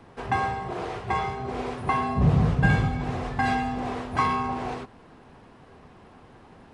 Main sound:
cowbell